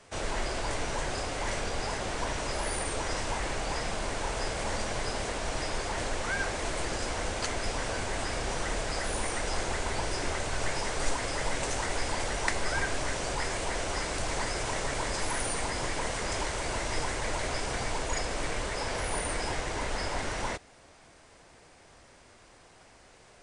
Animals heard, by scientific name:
Adenomera marmorata, Leptodactylus notoaktites